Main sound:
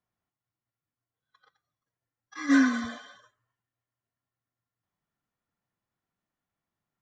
sigh